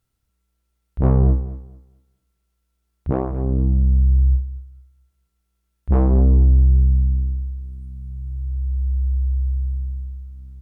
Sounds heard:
keyboard (musical), musical instrument, music